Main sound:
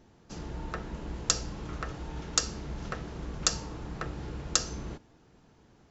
valve